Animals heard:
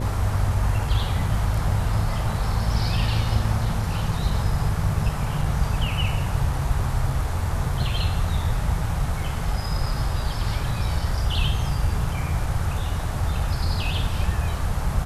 Brown-headed Cowbird, Common Yellowthroat, Gray Catbird, Red-eyed Vireo